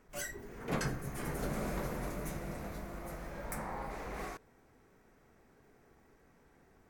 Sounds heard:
sliding door, door, domestic sounds and home sounds